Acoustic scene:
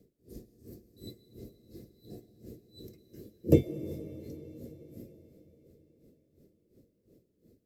kitchen